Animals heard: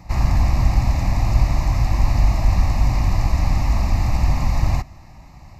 Red-bellied Woodpecker